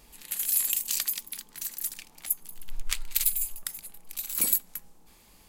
Handling Keychain on Kitchen Counter
Taken at about 8am on a Friday in my home kitchen in Los Angeles, CA. I used a Tascam DR-07MK2 recorder. I simply picked up my keys from the counter and put them back down.
domestic-sounds, home, keychain, keys, kitchen, los-angeles